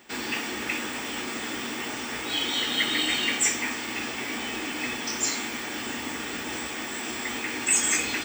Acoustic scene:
park